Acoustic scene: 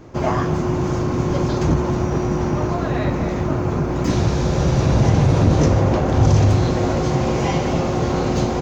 subway